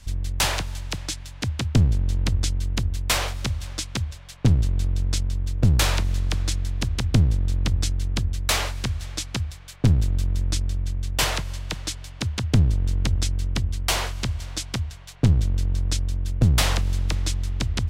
0001 demence drum loop
demence drum loop.
BumBer Deluxe kick and ableton live sounds.
dance, drum-loop, drum, hip-hop, dnb, BumBer, percs, rhythm, drumbox, music, ableton, live, superkick, loop, beat, electronic, quantized, sound, Deluxe